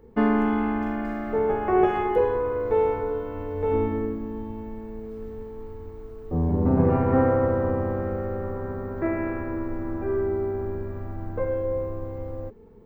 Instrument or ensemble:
solo piano